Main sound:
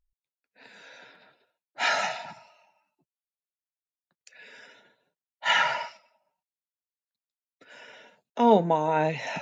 sigh